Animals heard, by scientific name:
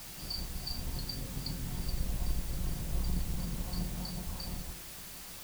Gryllus campestris